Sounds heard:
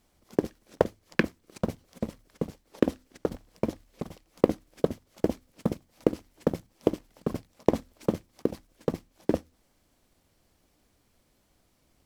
run